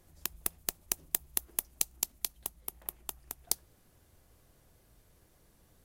Here are the sounds recorded from various objects.
france, lapoterie, mysounds, rennes